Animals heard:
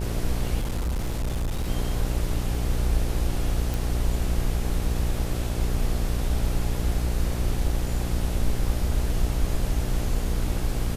Black-capped Chickadee, Red-eyed Vireo